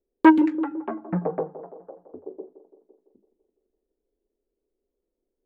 Pringle 7 - Knick Knack
hitting a Pringles Can + FX
loop, metallic, percussion, percussion-loop, rhythm